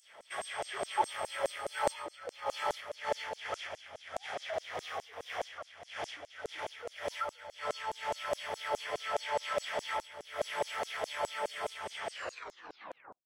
Unknown Ambience 2
(Description is updated in 22.05.2022)
This a second time making a ambience.
horror, ambience, fnaf